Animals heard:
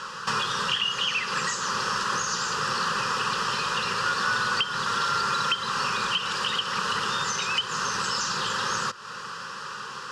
Common Bulbul